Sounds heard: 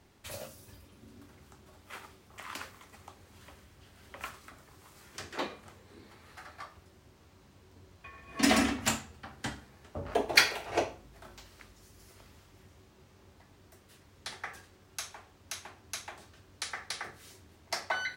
footsteps, microwave, running water